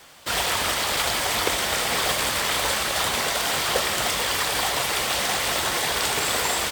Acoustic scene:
park